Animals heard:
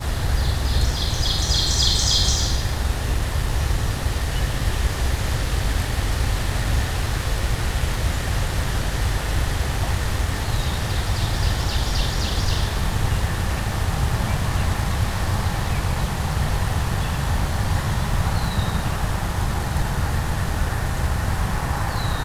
Ovenbird, Red-winged Blackbird